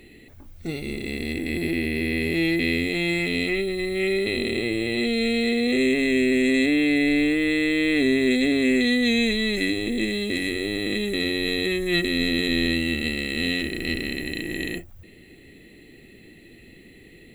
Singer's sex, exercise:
male, scales